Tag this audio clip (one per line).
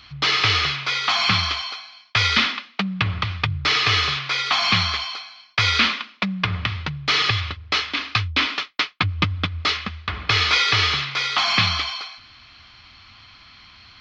4
75bpm
drumloop